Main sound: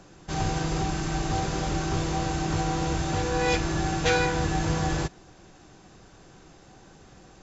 slide rail